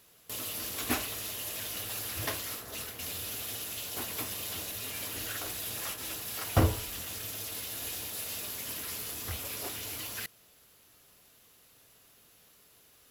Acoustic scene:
kitchen